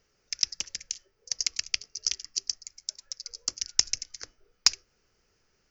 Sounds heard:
computer keyboard, typing, domestic sounds and home sounds